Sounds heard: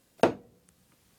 tap, hammer, tools